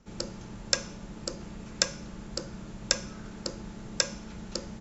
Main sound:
valve